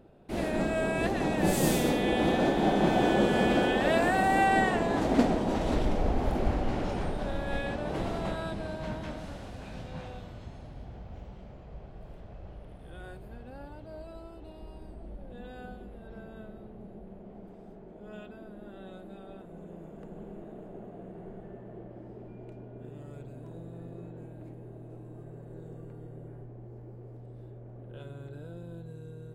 A man singing with the sounds of the on coming train/ subway car, and mumbling along with the naturally amplified sound of the over head fluorescent lamps.